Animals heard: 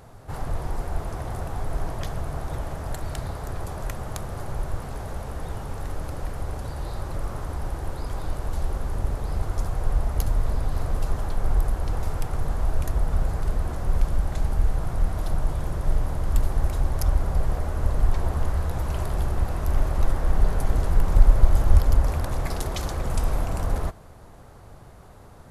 Eastern Phoebe